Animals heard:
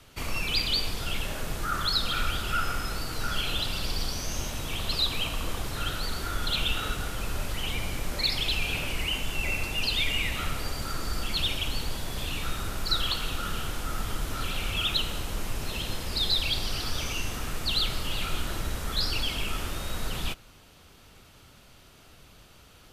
American Crow, Black-throated Blue Warbler, Black-throated Green Warbler, Eastern Wood pewee, Red-eyed Vireo, Rose-breasted Grosbeak, Song Sparrow